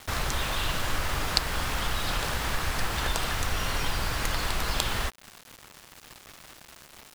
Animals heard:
Red-eyed Vireo